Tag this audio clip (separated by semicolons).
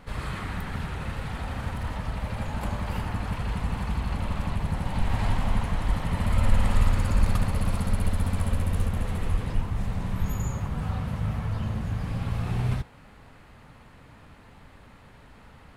Berlin; Park; Field-Recording